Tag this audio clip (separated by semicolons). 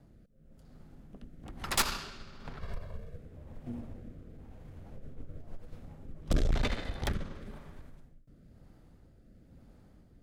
classroom; open; campus-upf; UPF-CS12; window; close